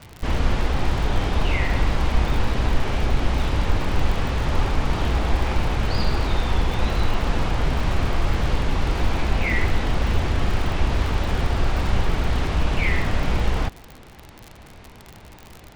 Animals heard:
Eastern Wood pewee, Veery